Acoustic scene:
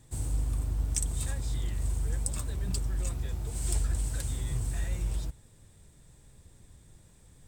car